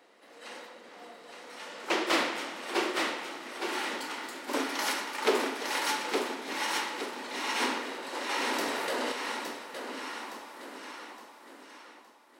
Clip recorded with a Zoom H1 in a corridor under the hospital in Umeå, northern Sweden